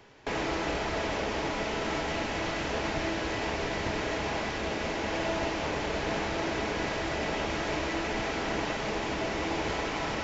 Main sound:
fan